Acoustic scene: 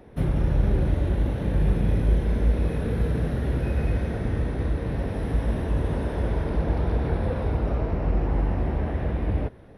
street